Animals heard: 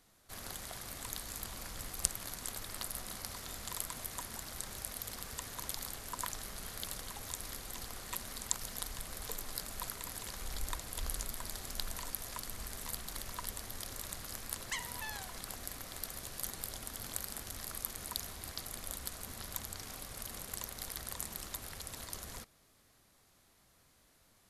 Wood Duck